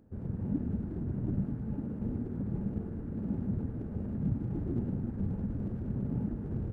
1108 CLEAVER-D#-1-TMc
samples have note mapping data embedded in them and will automatically map to the proper keyboard keys in a sampler. Europa's wavetable technology enables sounds to span a wider range than straightforward sampling technology without "munchkinization". samples are looped to play indefinitely. thank you sugu14 for such nice samples to work with!
hit, metal